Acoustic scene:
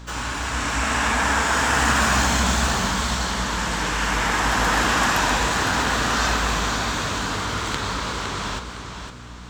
street